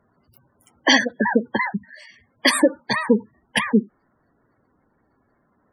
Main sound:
cough